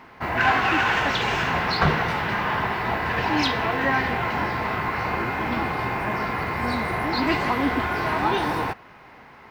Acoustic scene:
residential area